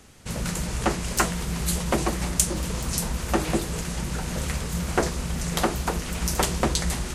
Rain drops falling near an Olympus DS-40.
ambience, drip, drop, rain, weather